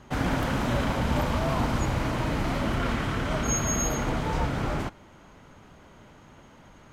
traffic medium Middle East busy intersection throaty cars motorcycles mopeds sandy grainy steps haze and horn honks2 fewer people arabic Gaza 2016
busy, city, East, intersection, medium, Middle, traffic